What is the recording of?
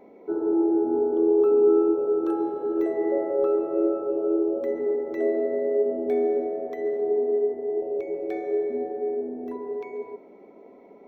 Sweet thang (instrumental edit)
Two detuned music boxes played in stereo against an vocoder soundscape.